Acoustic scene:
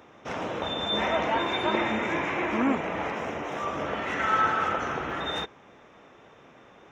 subway station